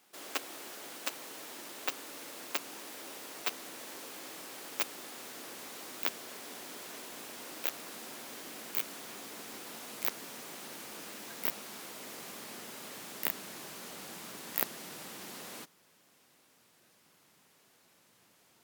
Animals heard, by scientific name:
Phaneroptera nana